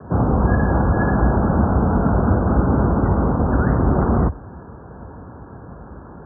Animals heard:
Blue Jay, Ovenbird, Red-eyed Vireo, Rose-breasted Grosbeak